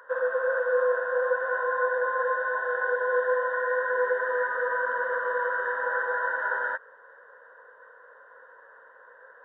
LAYERS 009 - UltraFreakScapeDrone - D#4
LAYERS 009 - UltraFreakScapeDrone is an extensive multisample package containing 97 samples covering C0 till C8. The key name is included in the sample name. The sound of UltraFreakScapeDrone is already in the name: a long (over 2 minutes!) slowly evolving ambient drone pad with a lot of movement suitable for freaky horror movies that can be played as a PAD sound in your favourite sampler. It was created using NIKontakt 3 within Cubase and a lot of convolution (Voxengo's Pristine Space is my favourite) as well as some reverb from u-he: Uhbik-A.
ambient, artificial, drone, evolving, freaky, horror, multisample, pad, soundscape